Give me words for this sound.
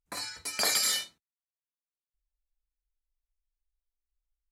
Varillas Cayendo s
Metal, metalic, stuff